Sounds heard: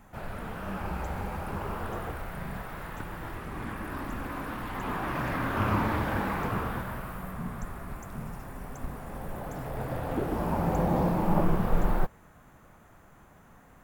cricket, motor vehicle (road), vehicle, insect, wild animals, animal